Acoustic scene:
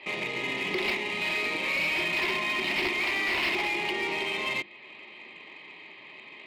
cafe